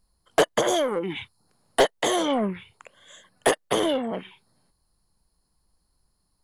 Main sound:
throat clearing